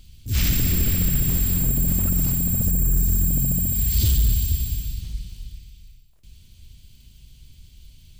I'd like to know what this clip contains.
Strange teleport sound
A strange throbbing high pitched teleport sound.
screech, high, magic, teleport, sc, fi, pitched